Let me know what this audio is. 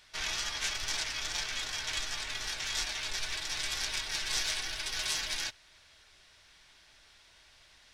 coin spiral
A recording of a coin rolling on one of those big funnel spiral things found at many museums, this one located at the Bay Area Discovery Museum in San Francisco. Recorded with the Zoom H4 on-board mic, a few inches above the center of the funnel.
click, coin, dime, funnel, ka-ching, museum, penny, roll, san-fransico